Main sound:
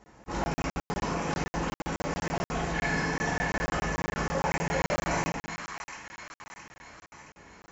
pump